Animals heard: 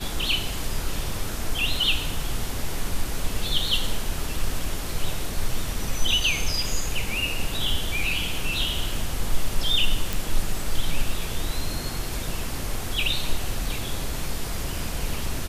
Black-throated Green Warbler, Eastern Wood pewee, Red-eyed Vireo, Scarlet Tanager